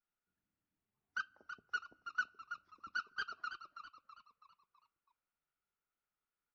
Mouse squeak
Used a dog toy and amplified its squeak with GarageBand to make it sound like a sort of mouse.